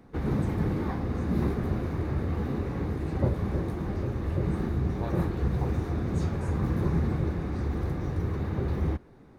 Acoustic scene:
subway